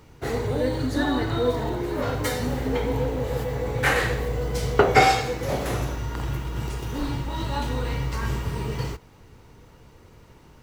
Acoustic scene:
restaurant